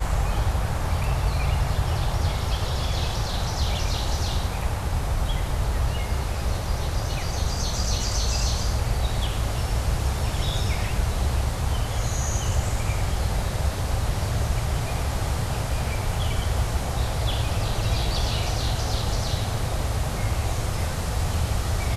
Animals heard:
Blue-winged Warbler, Gray Catbird, Ovenbird, Yellow Warbler